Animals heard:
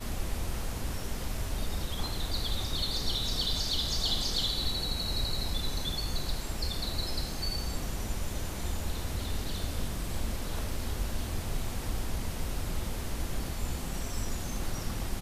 Brown Creeper, Ovenbird, Winter Wren